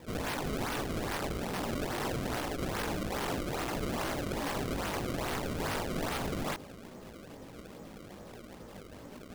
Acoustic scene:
crowded indoor